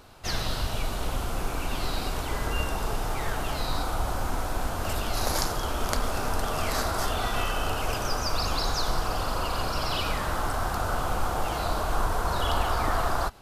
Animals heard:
Chestnut-sided Warbler, Pine Warbler, Red-eyed Vireo, Wood Thrush